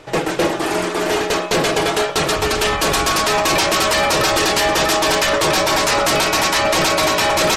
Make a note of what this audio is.
A near-six-minute Durga Pujo dhaak beats performance from the Indian festival, with various tempo and rhythms. Recorded in Kolkata in October 2021 during Dashami, using a Zoom F1 field recorder and shotgun mic. The pitch is a tad loud in patches, so listen to the full audio to select sections that sound best. Troupe of 'dhaakis' (the drum players) are from Baraasat, West Bengal, India.